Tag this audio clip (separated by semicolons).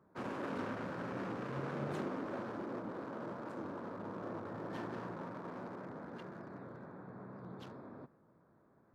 traffic; city; car; morning; residential; chicken; rooster; ambience; birds